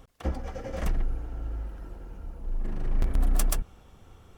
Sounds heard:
motor vehicle (road), vehicle